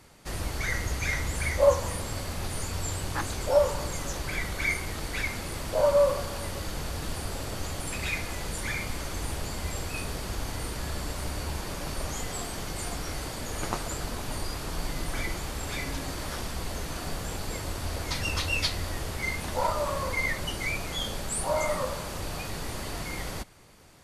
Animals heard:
Yellow-backed Oriole, unidentified bird